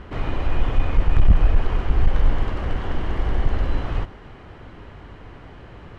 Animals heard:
Tufted Titmouse